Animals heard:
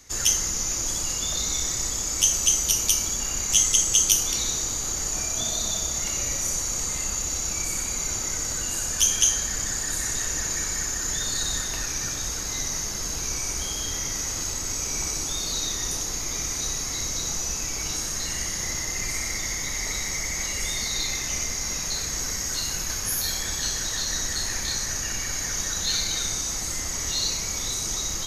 Buff-throated Woodcreeper, Cinnamon-throated Woodcreeper, Hauxwell's Thrush, Piratic Flycatcher, unidentified bird